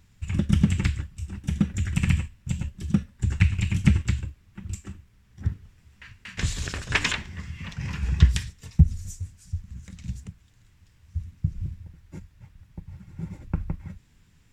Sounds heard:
keyboard typing